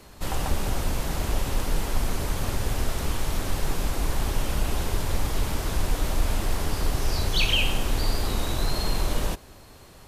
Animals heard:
Black-throated Blue Warbler, Blue-headed Vireo, Eastern Wood pewee, Ovenbird